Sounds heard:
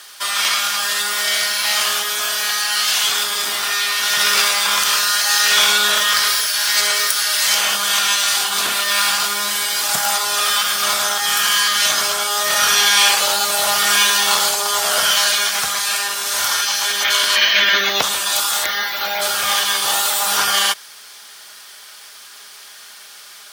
vacuum cleaner